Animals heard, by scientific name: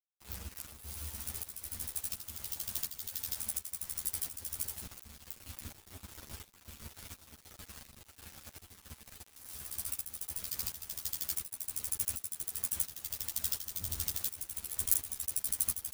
Omocestus rufipes